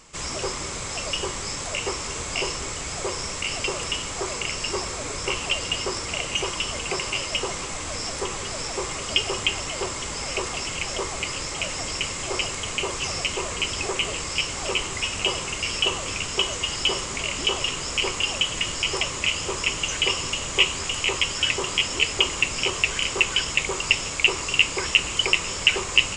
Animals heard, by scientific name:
Boana prasina, Leptodactylus latrans, Physalaemus cuvieri, Sphaenorhynchus surdus